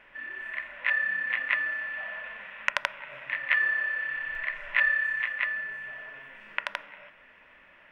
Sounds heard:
bicycle bell, alarm, bicycle, vehicle, bell